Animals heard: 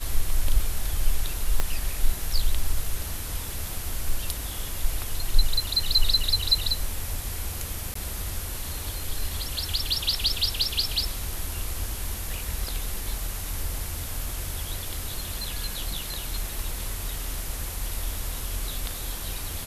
Eurasian Skylark, Hawaii Amakihi